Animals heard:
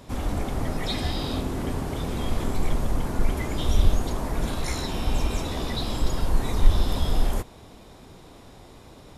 Common Grackle, Red-winged Blackbird